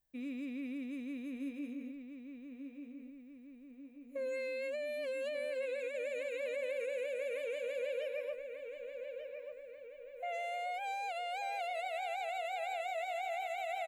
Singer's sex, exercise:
female, long tones